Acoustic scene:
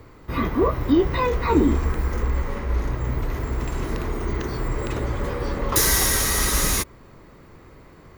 bus